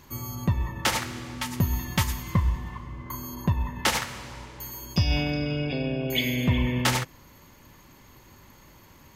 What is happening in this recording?
loop meditations
Could be used as a loop, guitar and a quick drum program with+FX
ambient, dark, drums, guitar, loop